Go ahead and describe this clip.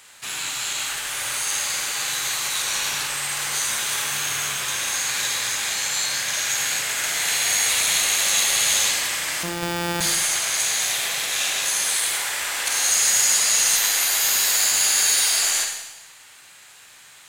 Sound of angle grinder . I Recorded with H6 ZOOM
Angle, Factory, grinder, iron, Machine, Milling, Strange